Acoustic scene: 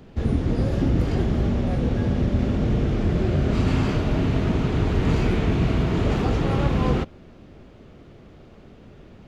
subway